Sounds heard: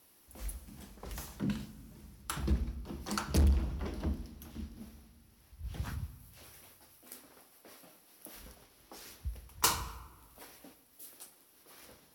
footsteps, light switch, window open close